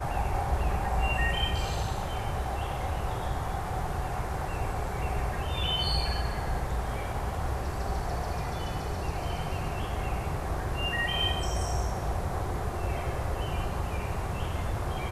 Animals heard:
American Robin, Swamp Sparrow, Wood Thrush